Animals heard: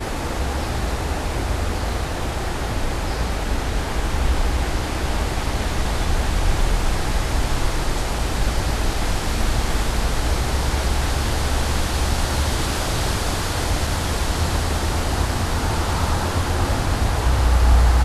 unidentified bird